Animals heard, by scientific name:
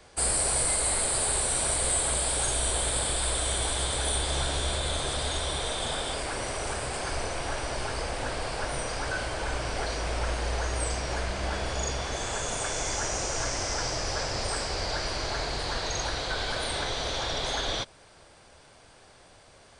Leptodactylus notoaktites